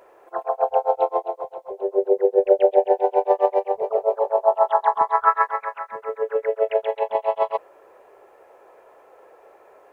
Created with a miniKorg for the Dutch Holly song Outlaw (Makin' the Scene)
arp, rhythmic, loop, psychedelic, ambient, synth